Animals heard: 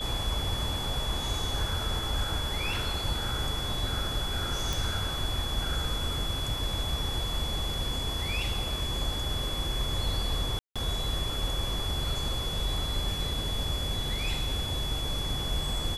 American Crow, Great Crested Flycatcher